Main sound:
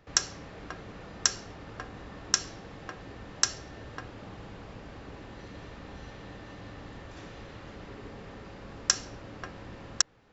valve